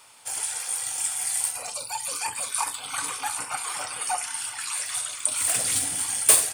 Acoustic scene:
kitchen